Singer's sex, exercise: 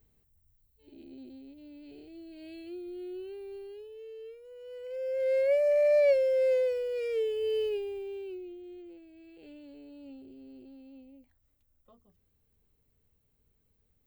female, scales